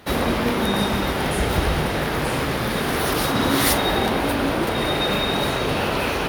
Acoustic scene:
subway station